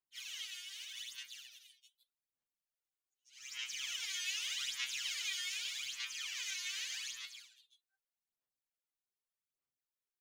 Rolling pebbles enhanced 6
These sounds are produced by the instrument called rainstick. It has little pebbles inside that produce some interesting slide noises when held upside down or inclined.
I hope they can help you in one of your projects.
device, handheld, instrument, LG, rainstick, smartphone